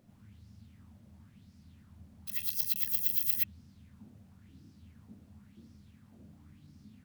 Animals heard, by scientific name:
Parnassiana chelmos